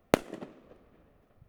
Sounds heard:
fireworks, explosion